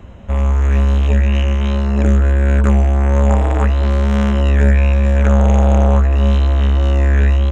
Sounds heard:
musical instrument, music